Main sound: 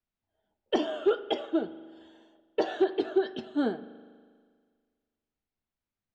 cough